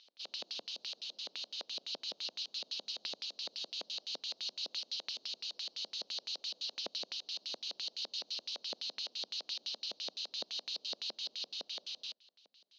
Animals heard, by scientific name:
Neotibicen tibicen